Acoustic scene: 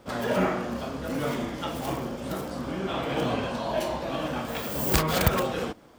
restaurant